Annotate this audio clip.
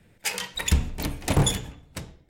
Door close inside04
Closing a wooden door with a squeaky metal handle. Natural indoors reverberation.
door, inside, squeaky